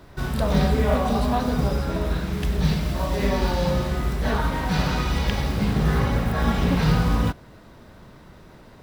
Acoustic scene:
restaurant